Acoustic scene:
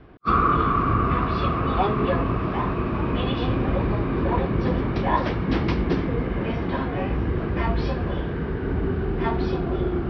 subway